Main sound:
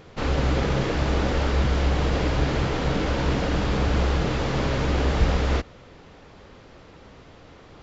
fan